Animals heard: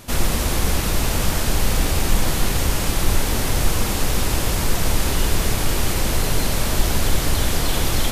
Ovenbird